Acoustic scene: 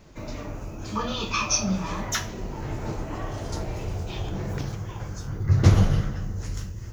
elevator